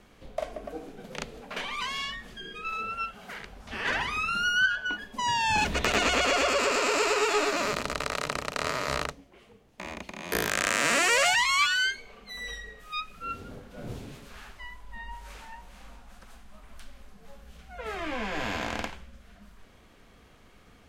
door wood open close very squeaky wobbly
close, door, open, squeaky, wood